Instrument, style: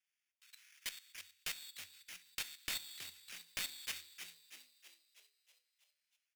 drum kit, funk